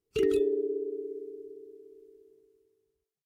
Kalimba (roll 4)
A cheap kalimba recorded through a condenser mic and a tube pre-amp (lo-cut ~80Hz).
Tuning is way far from perfect.
thumb, instrument, kalimba, piano, thumb-piano, ethnic, african